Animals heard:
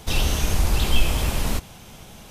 Black-throated Blue Warbler, Red-eyed Vireo